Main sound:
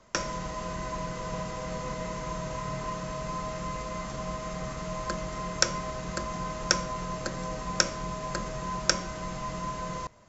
valve